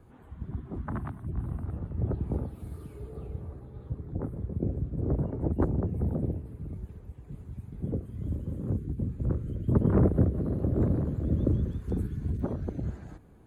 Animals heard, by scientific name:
Yoyetta celis